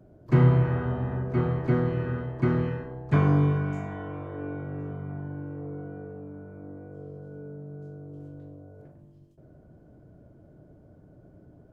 piano charge 6
Playing hard on the lower registers of an upright piano. Mics were about two feet away. Variations.
play-hard, piano, low-register, doom